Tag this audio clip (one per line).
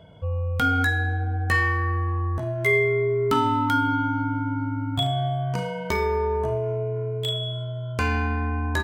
9et
atlas
balinese
calung
collider
data
experiment
gamelan
gangsa
hadron
jegogan
jublag
large
lhc
metallophone
physics
proton
sonification